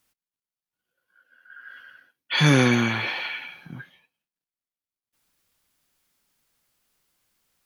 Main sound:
sigh